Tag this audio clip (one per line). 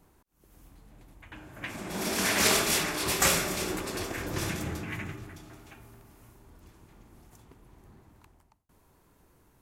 Ghent
SonicSnap
Stadspoortschool